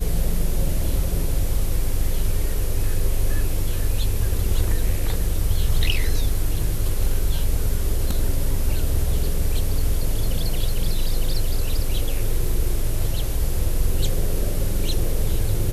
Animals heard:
Erckel's Francolin, Eurasian Skylark, Hawaii Amakihi, House Finch